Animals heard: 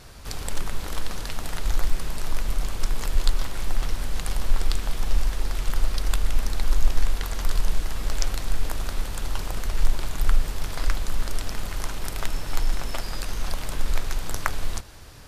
Black-throated Green Warbler